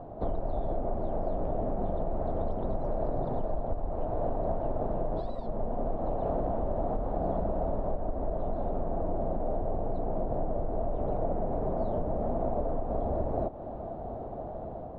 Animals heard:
Eurasian Skylark, Hawaii Amakihi